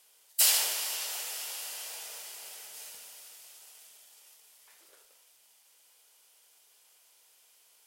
water evaporating on hot surface
Some water spilled on a very hot surface, good for sounds of machines, trains and hot things
Did you like this sound?